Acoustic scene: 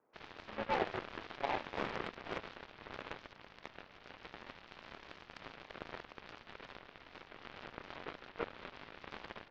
bus